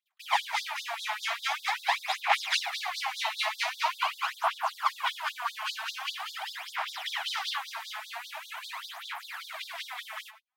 Juna, höyryveturi, vihellys, lähtö / A steam train, steam locomotive, whistle, bumpers crashing, pulling away puffing, receding
Veturi (Tr1) ja 10 vaunua. Vihellys, lähtö puuskuttaen, puskurit ryskyvät, juna etääntyy.
Paikka/Place: Suomi / Finland / Rajamäki
Aika/Date: 06.04.1971
Field-Recording, Finland, Finnish-Broadcasting-Company, Juna, Junat, Raideliikenne, Rail-traffic, Railway, Rautatie, Soundfx, Steam-train, Suomi, Tehosteet, Train, Trains, Vihellys, Whistle, Yle, Yleisradio